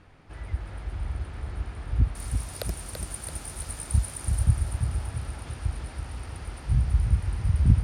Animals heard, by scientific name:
Decticus albifrons